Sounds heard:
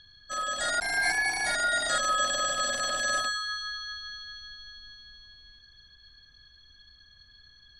telephone, alarm